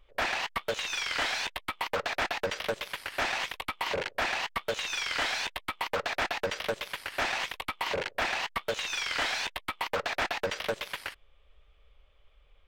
Static Break
Drum pattern constructed from radio static sounds.
glitch, noise, static